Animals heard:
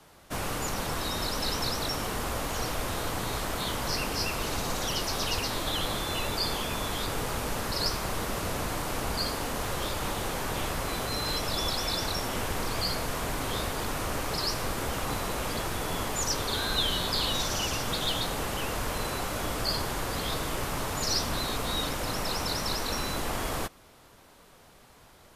Dusky Flycatcher, Fox Sparrow, MacGillivray's Warbler, Mountain Chickadee, Mountain Quail, Western Tanager